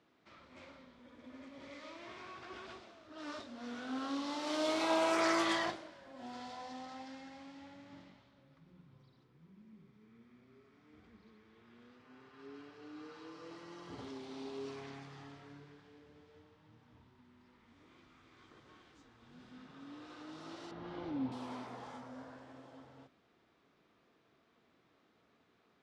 Trackside Goodwood
Recorded opposite the start at Goodwood Circuit on a wet and windy day in March. Cars pulling out one at a time on wet tarmac.
Mixpre3 and Rode SVMX.
car, engine, goodwood, motor, noise, racing, supercar, track, uk, wet, windy